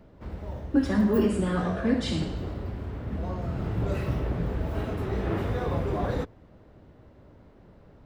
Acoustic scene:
subway station